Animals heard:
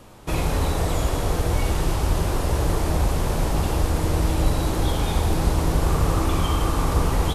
Gray Catbird